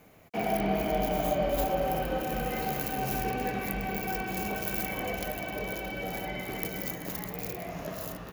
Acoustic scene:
subway station